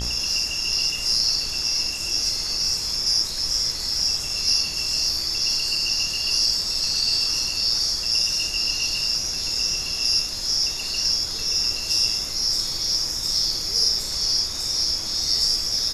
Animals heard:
Amazonian Motmot, Hauxwell's Thrush